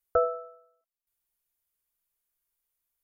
Quick Bing type sound for buttons, etc